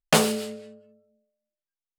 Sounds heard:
snare drum, drum, percussion, musical instrument, music